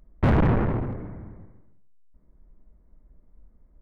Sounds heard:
explosion